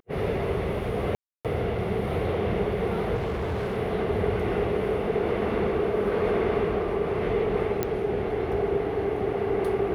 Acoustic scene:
subway